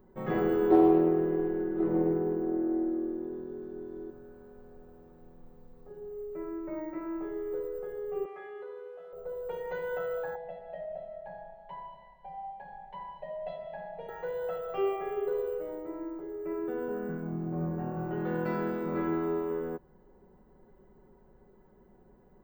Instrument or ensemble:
solo piano